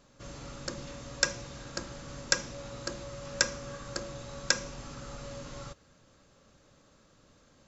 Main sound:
valve